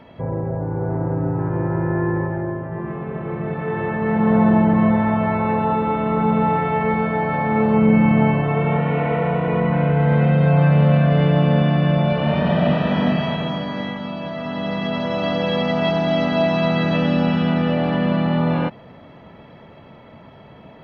Made with the Mugician synth app, on an iPad 1.